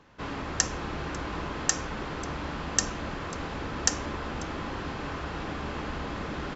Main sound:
valve